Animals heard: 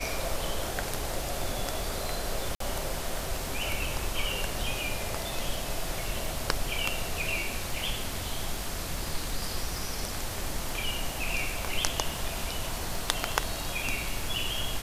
American Robin, Black-throated Blue Warbler, Hermit Thrush